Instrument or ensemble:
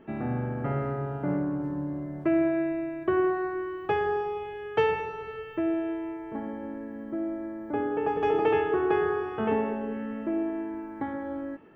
solo piano